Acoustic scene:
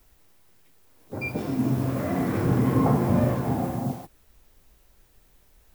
elevator